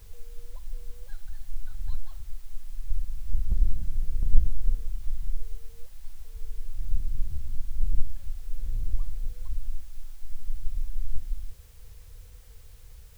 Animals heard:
Hawaiian Petrel